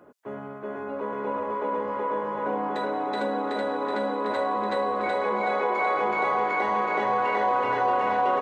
Glitched Piano
Piano Glitch Delay